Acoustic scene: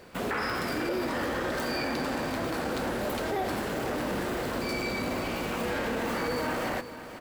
subway station